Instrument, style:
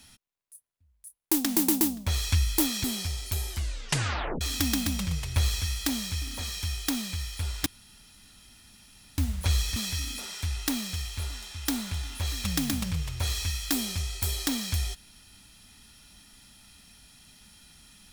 drum kit, rock